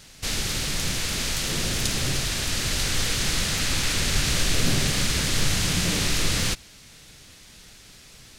Suburb ambience, light rain, raindrops on concrete, heavy wind, thunders. Recording was made with 3DIO + Sound Devices Mix Pre 10 II.
ambience, lightning, nature, rain, raindrops, storm, suburb, thunder, trees, weather, wind